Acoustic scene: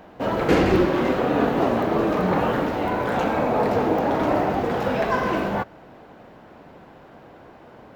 crowded indoor